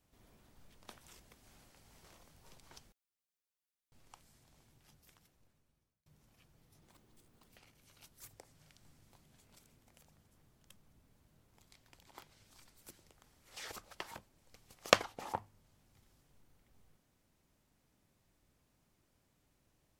paving 05d summershoes onoff
Putting trekking boots on/off on pavement. Recorded with a ZOOM H2 in a basement of a house: a wooden container filled with earth onto which three larger paving slabs were placed. Normalized with Audacity.
step, footstep, steps